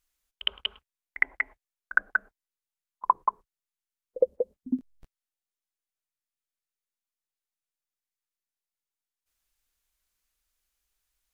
a selection of several pitched and lfo clicks.
clicks, buttons, pitch